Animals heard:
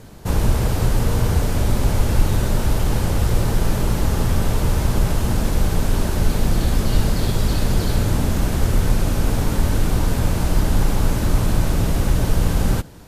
Ovenbird